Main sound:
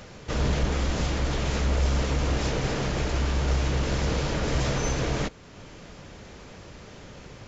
fan